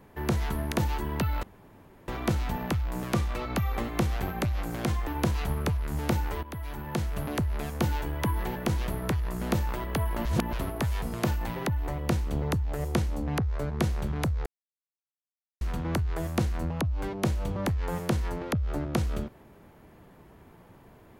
A trance esque short loop with a snappy kick drum
funky, happy, loop, music, nice